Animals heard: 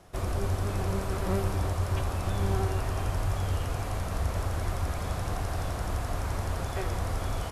Red-winged Blackbird